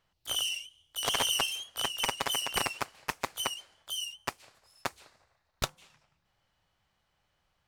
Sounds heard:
fireworks, explosion